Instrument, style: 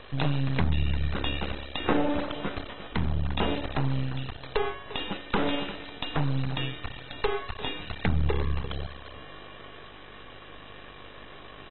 drum kit, latin